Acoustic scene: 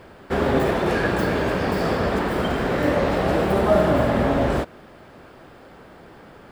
subway station